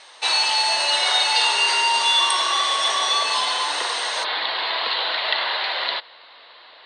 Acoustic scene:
subway station